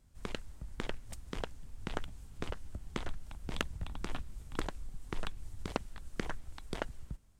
Footsteps from boots on a sidewalk.